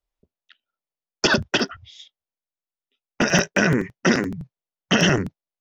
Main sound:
throat clearing